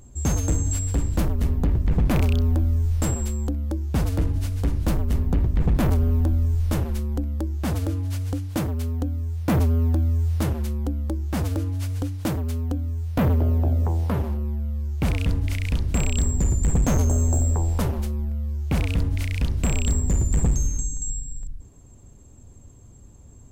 Creepy drum loop
African-resemblant drum loop
loop, drum, distorted